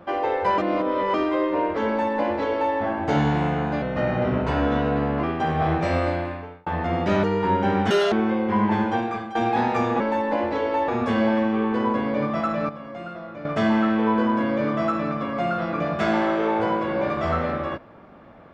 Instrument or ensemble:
solo piano